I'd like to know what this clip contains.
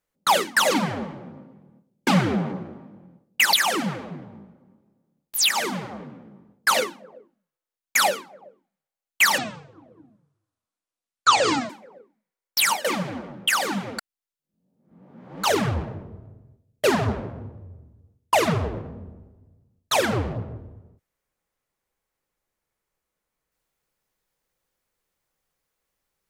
Collection of space shooter SFX for cutting and using in your game.